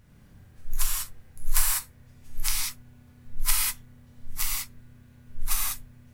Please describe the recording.
Sand Step
Stepping in sand
Dust, Sand, Step